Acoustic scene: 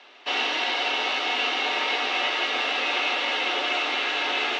restroom